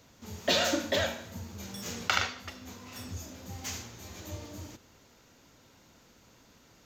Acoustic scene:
restaurant